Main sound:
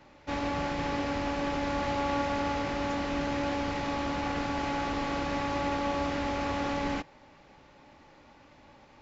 fan